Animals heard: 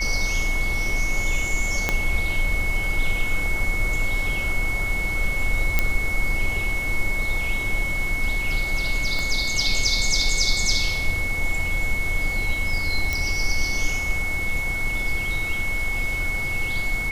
Black-throated Blue Warbler, Northern Parula, Ovenbird, Red-eyed Vireo